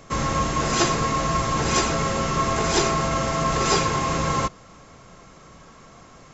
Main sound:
slide rail